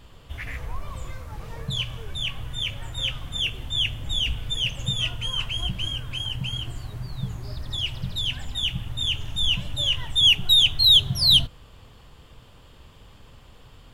FR.BirdChatAmbience.27
It jumps...twirls...chats...jumps...
ambience, field-recording, noise, sound, bird, zoomh4, wind, argentina, kids, bike, nature